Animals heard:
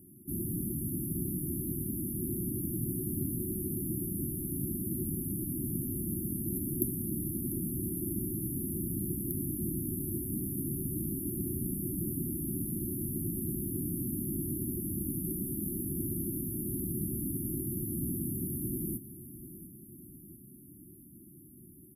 Hermit Thrush